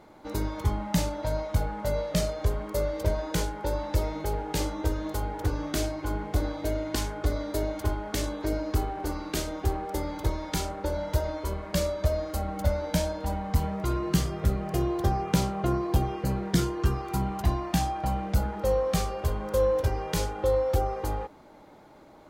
techno pop ambience-piano loop 001
Techno pop ambience-piano loop.
Synths:Ableton live,Silenth1,Kontakt,S3.